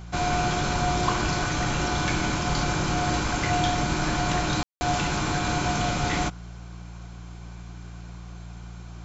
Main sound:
pump